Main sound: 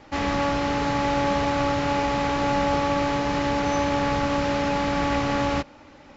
fan